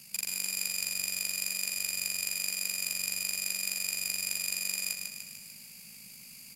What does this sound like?
IBM library terminal
recorded with coil mic
recording, emf, sound